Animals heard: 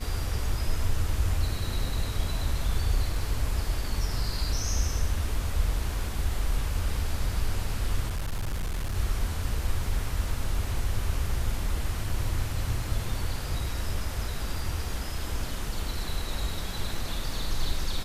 Black-throated Blue Warbler, Ovenbird, Winter Wren